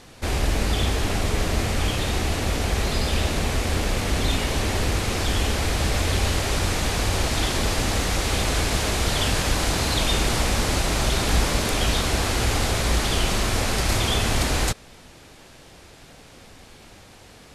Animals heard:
Red-eyed Vireo